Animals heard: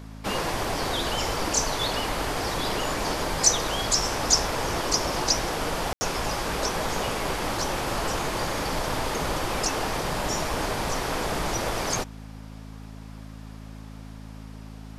Rufous-capped Warbler